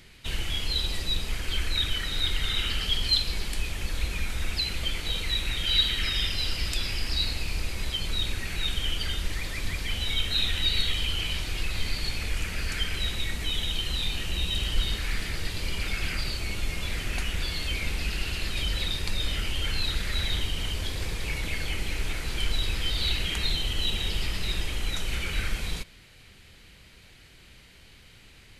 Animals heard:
Apapane, Omao